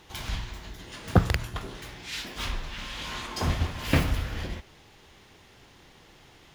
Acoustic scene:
elevator